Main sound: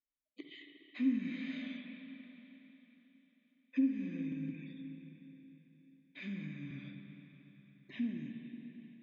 sigh